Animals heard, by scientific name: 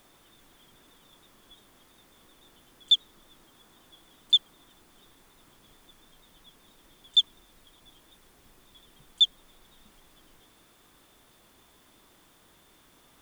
Eugryllodes pipiens